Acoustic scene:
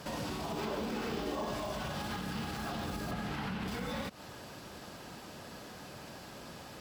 restaurant